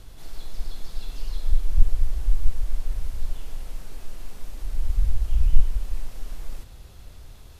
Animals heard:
Ovenbird, Red-eyed Vireo